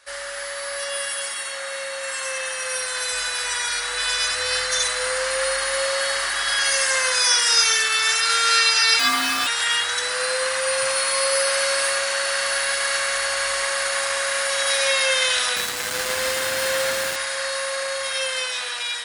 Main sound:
power saw